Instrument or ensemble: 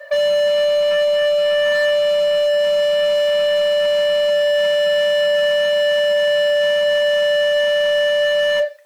baroque tenor recorder